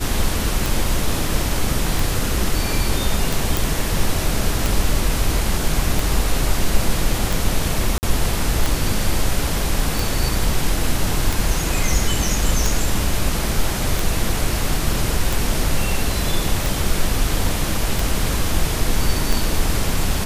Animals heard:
Black-and-white Warbler, Black-throated Green Warbler, Hermit Thrush